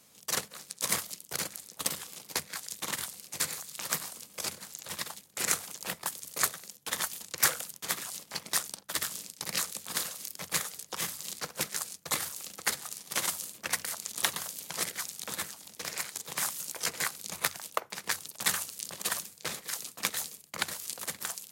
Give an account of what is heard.
Footsteps Walking On Gravel Stones Fast Pace
Asphalt, Beach, Boots, Clothing, Concrete, Fabric, Fast, Fast-Pace, Fast-Speed, Footsteps, Gravel, Loose, Man, Outdoors, Path, Pavement, Road, Rock, Running, Sand, Shoes, Sneakers, Snow, Staggering, Stone, Stones, Trainers, Trousers, Walking, Woman